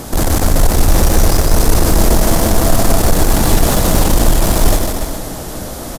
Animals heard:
Black-throated Green Warbler, Purple Finch